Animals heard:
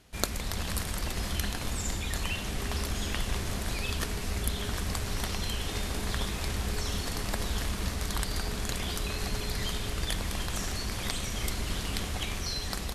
Black-capped Chickadee, Eastern Wood-Pewee, Gray Catbird, Red-eyed Vireo, unidentified bird